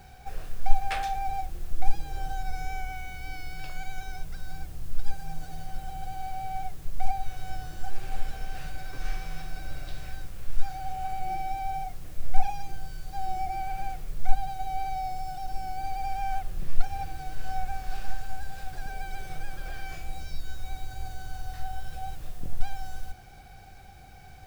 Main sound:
mosquito